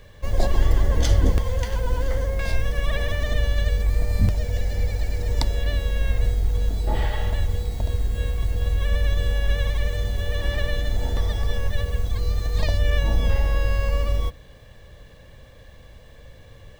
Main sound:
mosquito